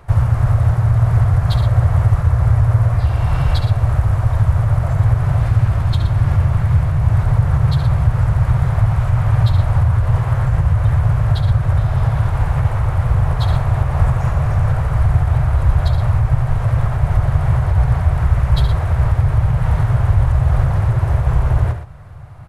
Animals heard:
Red-winged Blackbird